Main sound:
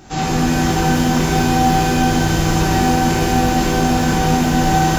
slide rail